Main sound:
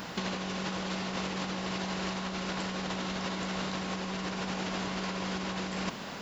pump